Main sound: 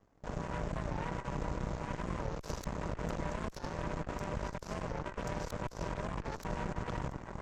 valve